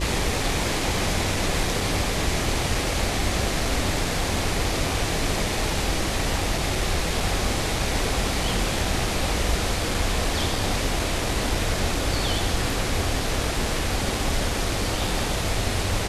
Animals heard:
Red-eyed Vireo